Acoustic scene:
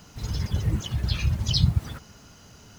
park